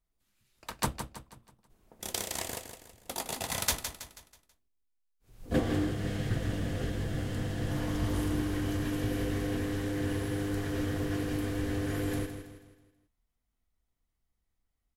KitchenEquipment WashingMachine Stereo 16bit
messing with the washing machine